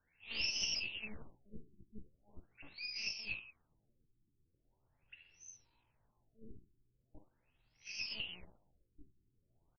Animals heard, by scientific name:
Dendropsophus minutus, Dendropsophus nanus, Leptodactylus podicipinus